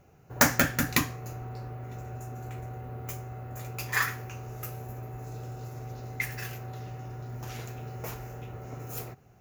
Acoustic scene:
kitchen